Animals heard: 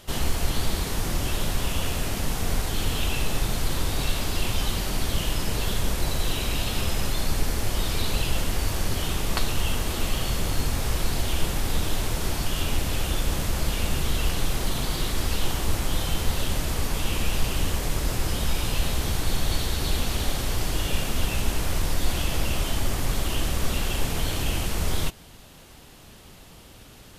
Black-throated Green Warbler, Ovenbird, Red-eyed Vireo, Winter Wren